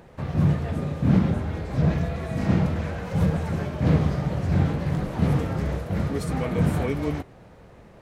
STE-015 minden market square b.o.m.b and bolle
stereo field recording at minden market square during the "250 years battle of minden" festival. a marching band passes over, voices of people in cafe set up the ambiance. two voices commenting the scenery. slightly disgusted, they propose chanting a rude berlin folk song. event recorded with zoom h2. no postproduction.